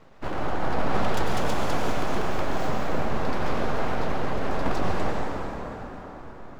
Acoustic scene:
subway station